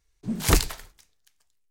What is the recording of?
Chop Off Head With Axe
Made this for a play. Someone off-stage lost their head.